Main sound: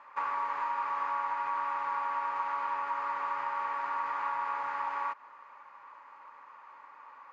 fan